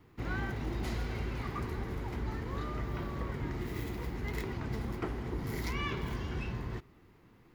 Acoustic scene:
residential area